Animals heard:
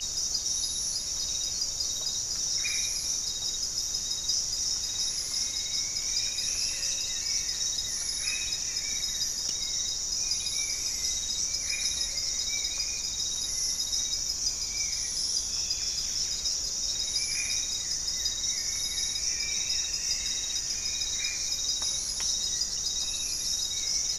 Black-faced Antthrush, Buff-breasted Wren, Goeldi's Antbird, Hauxwell's Thrush, Spot-winged Antshrike, Striped Woodcreeper